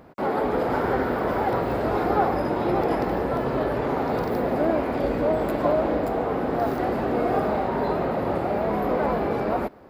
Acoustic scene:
crowded indoor